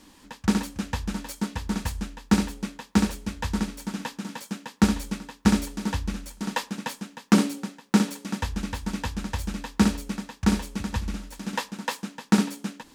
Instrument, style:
drum kit, latin